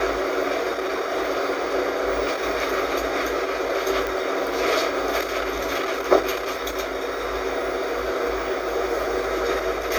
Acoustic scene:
bus